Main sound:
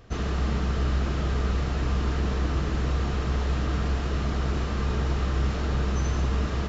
fan